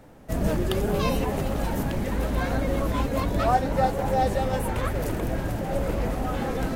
late February 2008: Addis Ababa, Arat Kilo roundabout
walking from the post office, across the road and towards Meganagna
ethiopia, street, field-recording